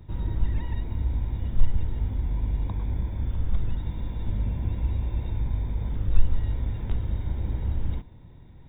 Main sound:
mosquito